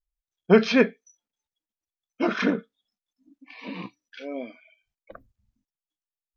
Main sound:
sneeze